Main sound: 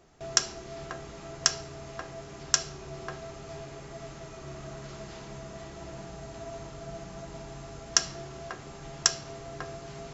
valve